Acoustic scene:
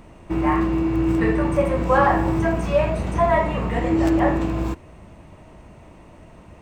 subway